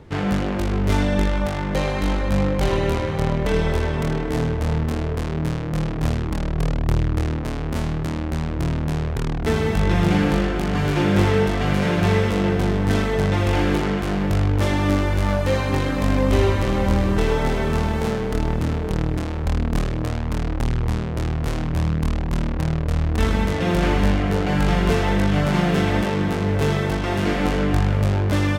A simple synth theme I made using arpeggio effect. Could be used in a 80's setting. Enjoy!